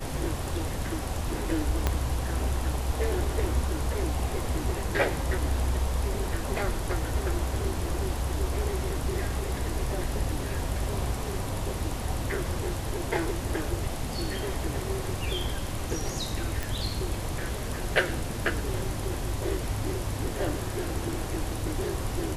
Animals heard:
Gray Catbird